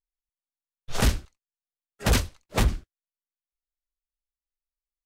Painful Sounding Punches
3 painful bonebreaking puch sounds. I recorded 3 sounds and combined them to get a puch, then I put the sounds in different order and took some out, to get a different sounding punch. For this sound I used a really cheap recorder called the "Sony T-Mark" and also I used the Audio Technica ATR6550 condenser shotgun mic.
3, painful, punches